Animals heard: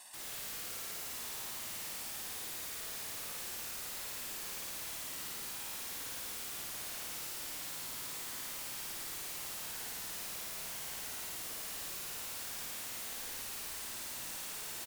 Canada Warbler, Ovenbird